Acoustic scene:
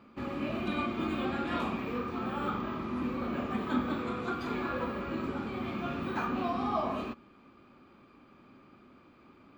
restaurant